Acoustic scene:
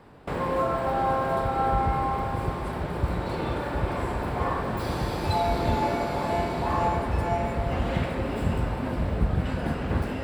subway station